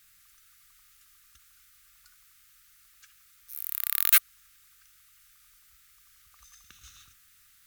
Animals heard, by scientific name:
Poecilimon obesus